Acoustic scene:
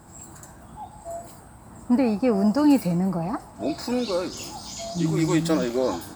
park